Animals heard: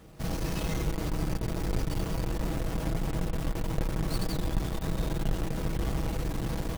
Black-throated Blue Warbler, Eastern Wood pewee, Ovenbird, Red-eyed Vireo, Wood Thrush